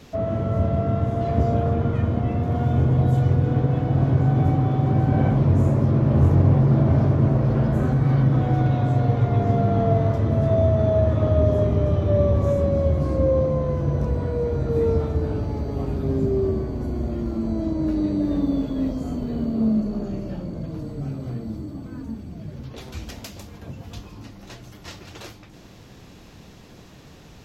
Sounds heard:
door open close